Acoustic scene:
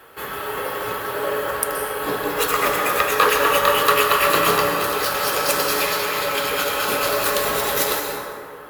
restroom